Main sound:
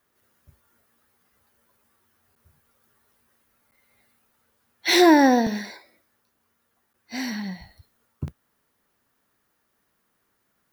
sigh